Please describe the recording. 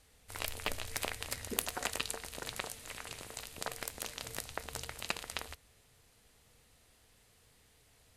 Frying an egg. Recorded using a Rode NT4 into a Sony PCM D50.
cooking, foley, food, frying, sizzling